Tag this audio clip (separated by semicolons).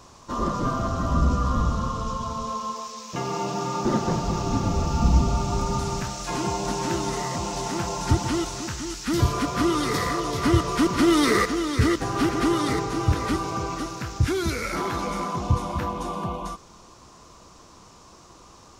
aliens; ghosts; halloween; haunting; scary; screams; spacey; spooky